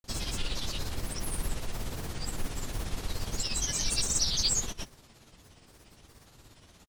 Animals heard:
Black-capped Chickadee, Black-throated Blue Warbler, Ovenbird, Wood Thrush